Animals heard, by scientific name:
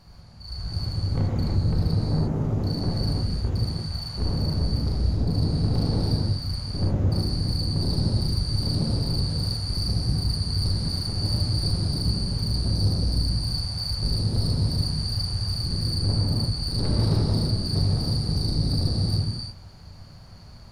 Gryllus campestris